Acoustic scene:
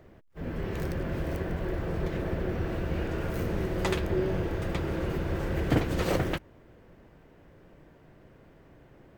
bus